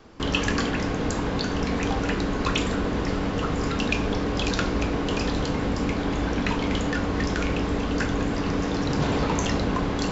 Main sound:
pump